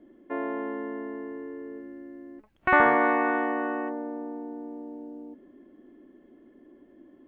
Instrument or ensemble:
electric guitar